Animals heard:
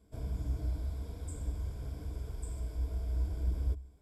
unidentified bird